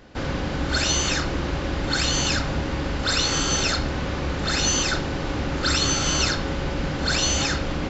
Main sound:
slide rail